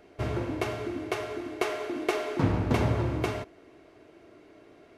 I went to a horror film festival and mostly got the music stuck in my head. This was one attempt to work it out. Not majorly successful but maybe useful to someone. As ever, made with Edirol Orchestral on Cubase.